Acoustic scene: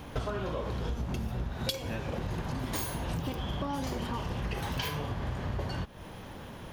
restaurant